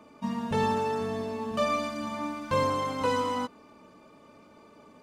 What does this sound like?
A little bit of cinematic music, fit for a movie of galactic proportions.
If you would like to use this in one of your projects, please send me a link to the final product. I would love to see how its being used.
This sound clip was created using virtual instruments included in Mixcraft 5.